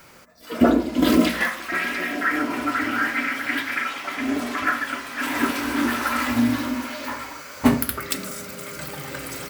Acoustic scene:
restroom